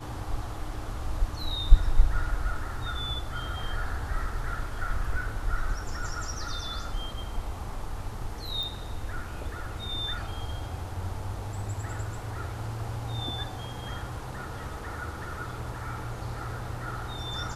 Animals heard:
American Crow, Black-capped Chickadee, Red-winged Blackbird, Yellow Warbler